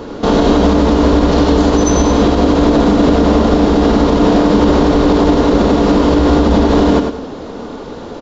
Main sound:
fan